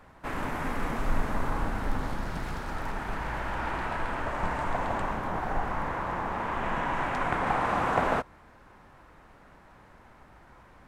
cars passing on a busy street (left to right)
Cars passing by on this intersection near my house. Hope this is useful to you, I'd love to see how you use it!